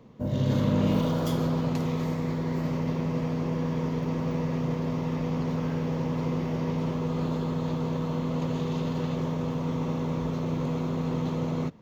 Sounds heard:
microwave